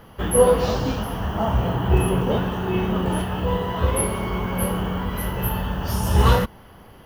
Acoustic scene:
park